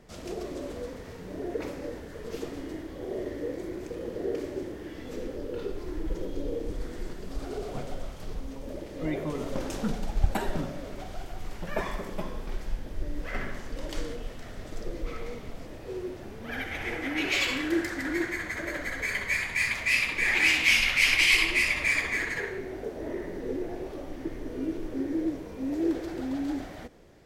Khatmandu Palace Pigeons
Pigeons singing in courtyard.
birds, reberbarant, temple